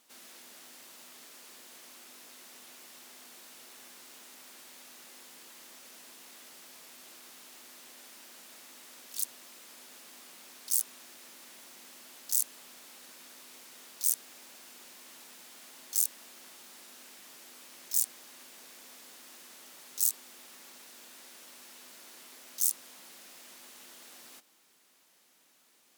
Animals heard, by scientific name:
Chorthippus brunneus